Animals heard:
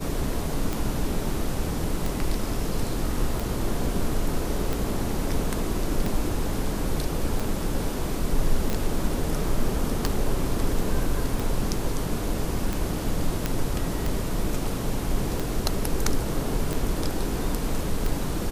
Magnolia Warbler